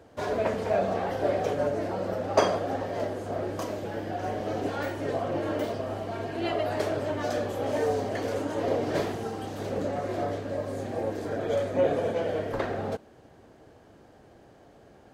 Café Atmo loop
Atmospheric sound recording of a local coffee shop in Mannheim, Germany.
ambient, Starbucks, background, field-recording, atmos, atmosphere, atmo, background-sound, ambiance, ambience, general-noise, Caf, Coffee-shop, atmospheric, soundscape